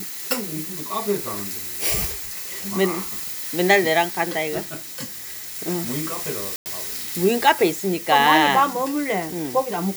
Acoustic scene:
restaurant